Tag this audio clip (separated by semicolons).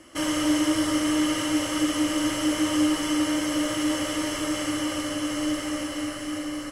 air; breath; granular; noise; processed; shock; shocked; suspense; tension; wind